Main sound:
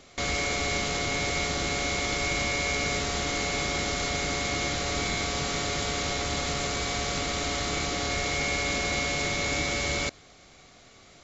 pump